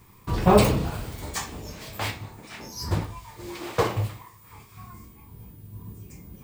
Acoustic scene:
elevator